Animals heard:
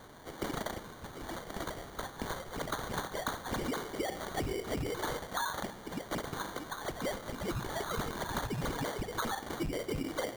Amethyst Sunbird